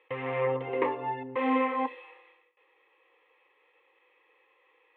This is a small fanfare progression for when a game begins. Created in GarageBand and edited in Audacity.